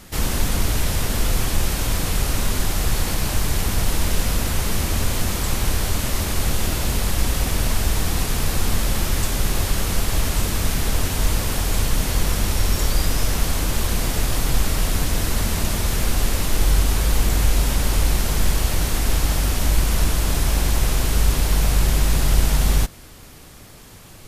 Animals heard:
Black-throated Green Warbler